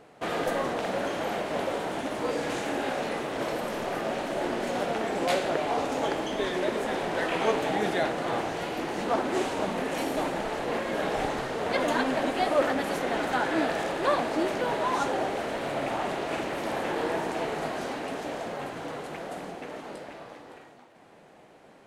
Ben Shewmaker - Omiya Train Station
Upstairs at Omiya train station when it is quite busy.
omiya, people, train